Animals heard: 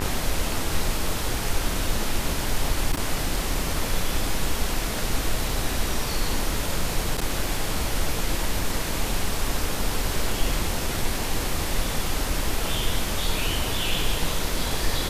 Black-throated Green Warbler, Ovenbird, Red-eyed Vireo, Scarlet Tanager